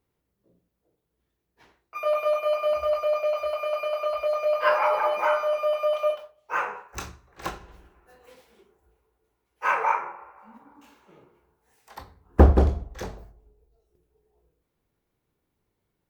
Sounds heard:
bell ringing, door open close